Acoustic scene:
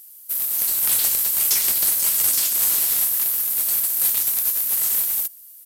restroom